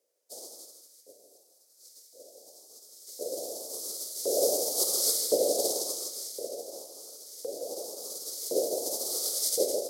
ocean waves surround me
I was standing in the ocean during the recording
ZoomH2N
Name me if You use it:
Tamás Bohács